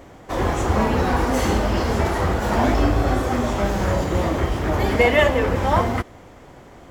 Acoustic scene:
crowded indoor